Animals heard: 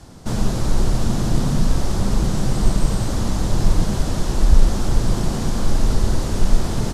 Golden-crowned Kinglet, Western Tanager